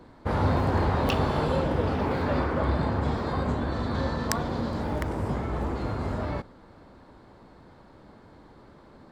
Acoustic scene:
street